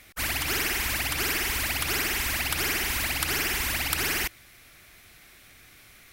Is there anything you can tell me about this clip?
granular changecounter
Changecounter sound ran through granulab.
granular, jillys, loop, synthesis